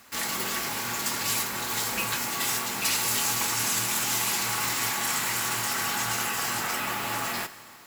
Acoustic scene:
restroom